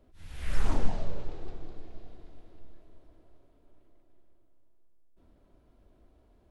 Day 12 12th July Robinhood76 Enhanced Flyby
Day 12. Super fast high quality flyby sound, possibly a UFO?
This is a part of the 50 users, 50 days series I am running until 19th August- read all about it here.